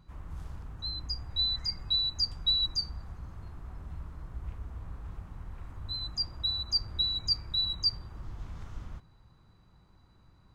Short clip of a Great Tit with the citysounds in the background.
Sony PCM-M10 inside microphones.
field-recording, tit, tits, town